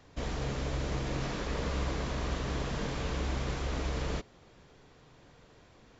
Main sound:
fan